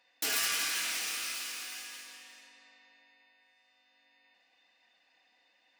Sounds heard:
hi-hat, cymbal, percussion, musical instrument, music